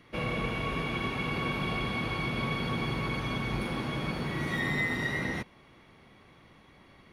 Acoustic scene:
subway station